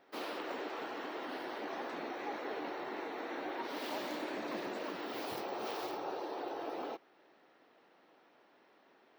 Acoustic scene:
residential area